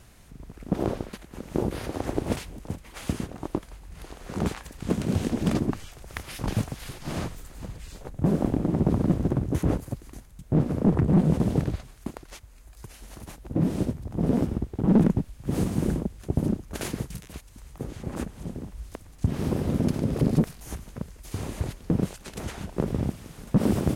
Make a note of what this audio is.
Lumipalloa pyöritetään nuoskalumessa, narinaa, myös askeleita lumessa, lähiääni.
Paikka/Place: Suomi / Finland / Vihti, Ojakkala
Aika/Date: 29.03.1996